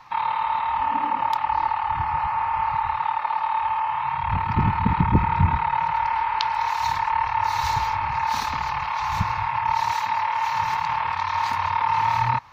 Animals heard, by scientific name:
Cystosoma saundersii